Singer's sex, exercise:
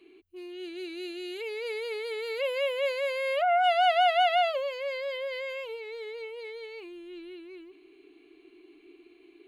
female, arpeggios